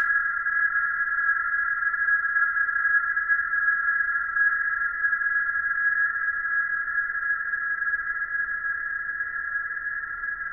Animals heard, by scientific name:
Dendropsophus nanus, Leptodactylus podicipinus, Pithecopus azureus